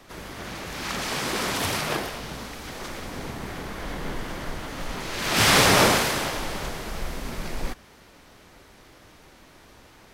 onades matí
early recording (7 am) of a lonely beach
beach, field-recording, ocean, sea, shore, water, wave, waves